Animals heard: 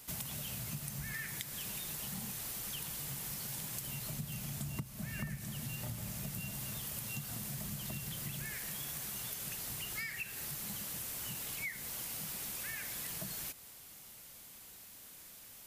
African Black-headed Oriole, White-bellied Go-away-bird